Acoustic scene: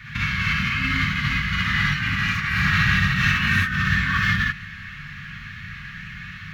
subway